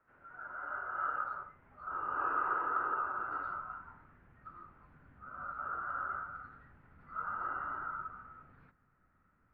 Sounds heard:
breathing, respiratory sounds